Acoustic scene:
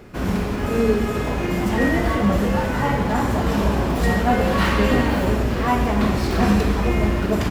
cafe